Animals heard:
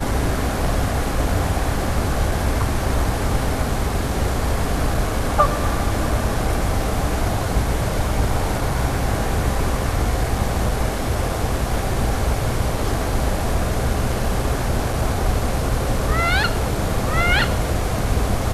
Canada Goose, Wood Duck